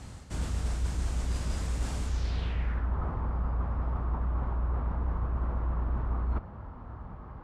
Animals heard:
Black-throated Green Warbler